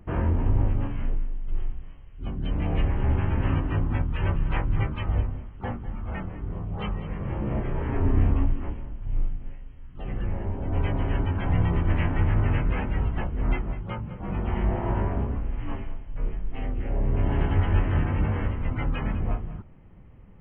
What if V'ger Spoke?
This emulates the ambient noise of a planet sized computer and its associated gargantuan processes. I aimed for a "What if" scenario. What if V'ger could speak to other similar artificial entities of enormous size and complexity.
Originally recorded on Zoom H2. The sound was originally a styrofoam take-out container which I pressed down on and released several times. I then filtered it.
alien, aliens, alternative, background, computer, dimensional, eerie, fiction, odd, otherworldly, planet, planets, plastic, science, science-fiction, sci-fi, scifi, sfx, sounds, strange, weird, zoom